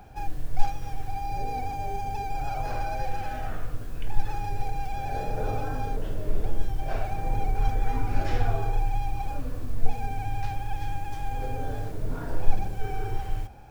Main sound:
mosquito